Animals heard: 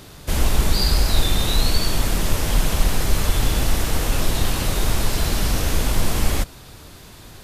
Black-throated Blue Warbler, Eastern Wood pewee